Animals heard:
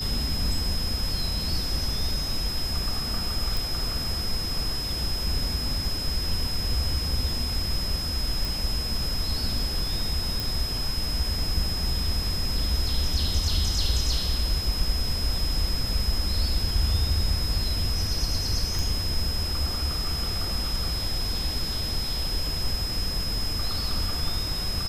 Black-throated Blue Warbler, Eastern Wood pewee, Ovenbird, Yellow-bellied Sapsucker